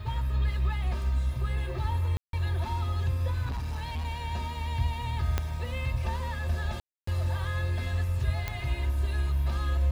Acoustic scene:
car